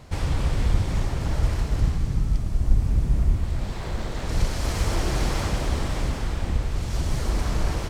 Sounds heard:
ocean, water